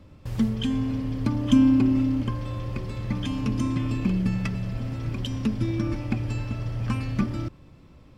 Guitar Strumming (Semi-Truck Background noise)
Strumming of a guitar with the noise of the Peterbilt engine rumbling in the background.
guitar-chords, distorted, rhythm, distorted-guitar, chords, rhythm-guitar, distortion, guitar